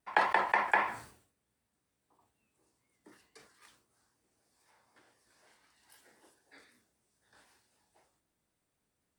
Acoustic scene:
kitchen